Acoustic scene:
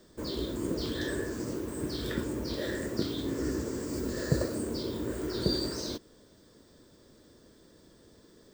park